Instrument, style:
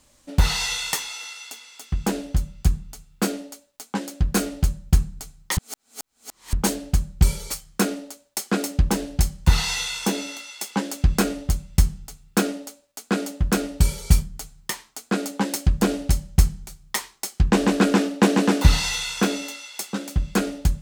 drum kit, rock